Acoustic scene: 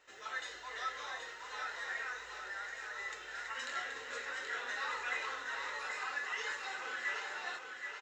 crowded indoor